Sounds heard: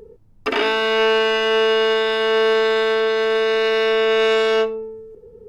bowed string instrument, musical instrument, music